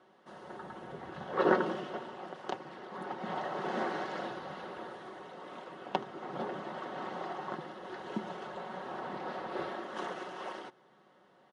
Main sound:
ship or boat